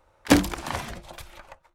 Barrel Break 3
Breaking a single wooden barrel.
barrel, break, wood